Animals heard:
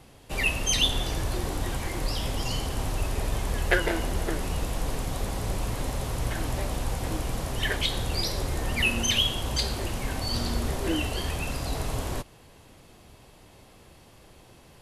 Gray Catbird